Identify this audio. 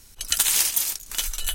Broken glass shuffled and gathered on a felt mat. Close miked with Rode NT-5s in X-Y configuration. Trimmed, DC removed, and normalized to -6 dB.
broken, glass, noisy, shuffle